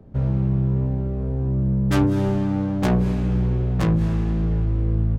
ALEXA PROGRESSIVE BASS
synthesizer with filter and reverb, progressive line.
Electric-Dance-Music, loop, Deadmau5, Synth, Bass, techno, Progressive